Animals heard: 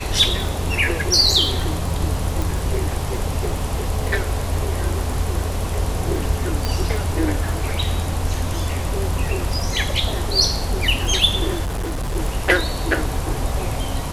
Gray Catbird